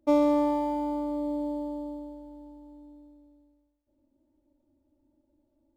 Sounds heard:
acoustic guitar, guitar, plucked string instrument, musical instrument, music